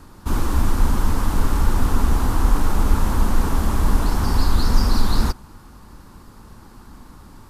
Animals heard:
Common Yellowthroat